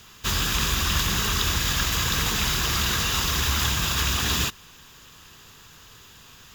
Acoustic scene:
park